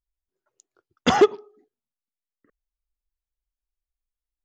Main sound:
cough